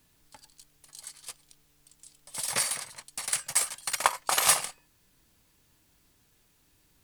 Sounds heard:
cutlery and silverware, domestic sounds and home sounds